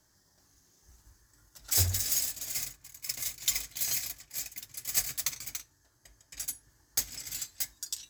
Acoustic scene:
kitchen